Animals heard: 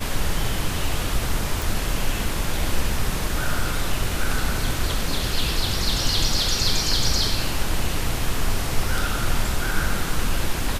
American Crow, Ovenbird, Red-eyed Vireo